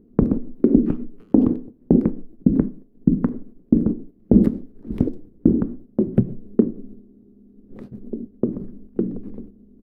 footsteps dress shoes 01
Walking around my apartment in a pair of old leather dress shoes I inherited from my grandfather. Recorded with Rode NTG-2 mic into Zoom H4 and edited with Spark XL.
feet, floor, foley, hardwood, shoes, steps, walk